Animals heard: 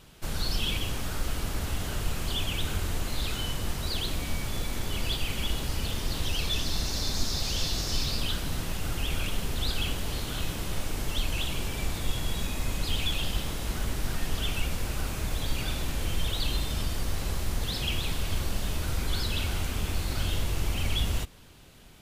American Crow, Hermit Thrush, Ovenbird, Red-eyed Vireo